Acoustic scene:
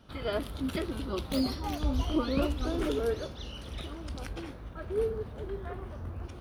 residential area